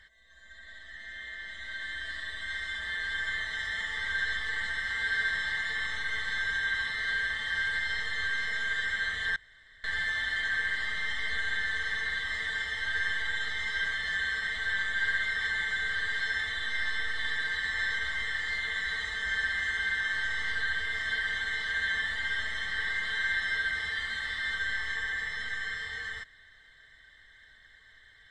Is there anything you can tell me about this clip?
High Drone
A creepy, urgent droning/ringing.
space, ominous, future, sci-fi, dark, tone, creepy, drone, ring, tritone, atmosphere